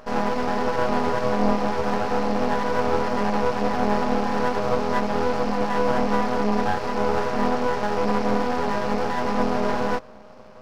This sample is part of my zynaddsubfx choir pack. All samples in the pack were made using a preset from the zynaddsubfx vst instrument, i didn't have a working midi keyboard at the time so i named the samples based on which keys I pressed on my laptop to make the sound and what octave the synth was set at.